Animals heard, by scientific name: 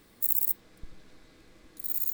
Bicolorana bicolor